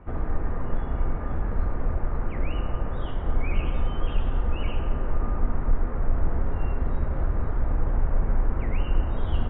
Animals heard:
Black-throated Green Warbler, Hermit Thrush, Ovenbird, Scarlet Tanager